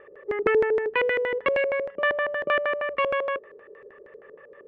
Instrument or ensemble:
electric guitar